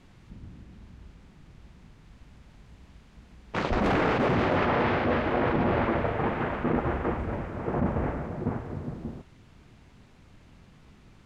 Learning the "tricks" to record thunder claps without clipping. MKH 30/40,SD 722
field-recording, thunder